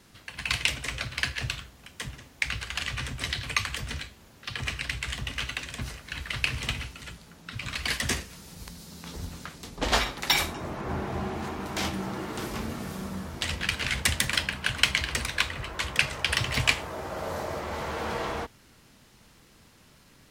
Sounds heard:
keyboard typing, window open close